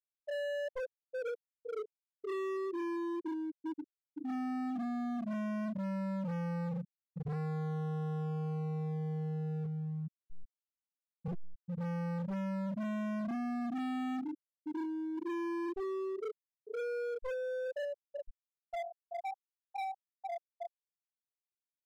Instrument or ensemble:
electric guitar